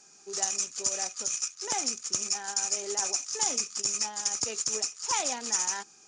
Lesli canción04
Canción de la cultura ancestral mexicana. Song of the ancient Mexican culture. Record with an Hjuawei Cell Phone.
flok, cancion, aztek, sing, mexica, canto, azteca, song